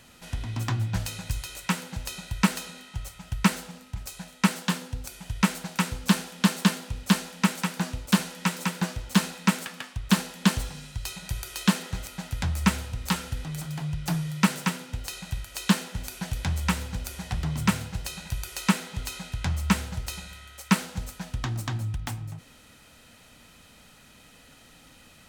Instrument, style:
drum kit, latin